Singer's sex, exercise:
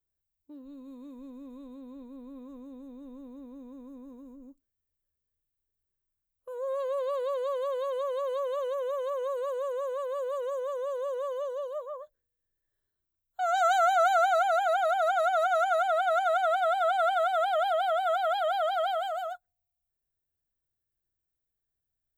female, long tones